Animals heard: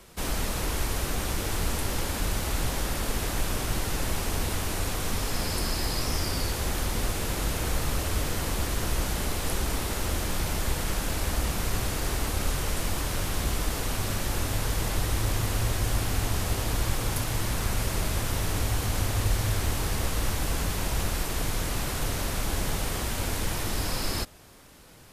Orange-crowned Warbler